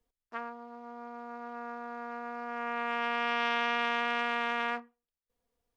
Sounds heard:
trumpet, brass instrument, musical instrument, music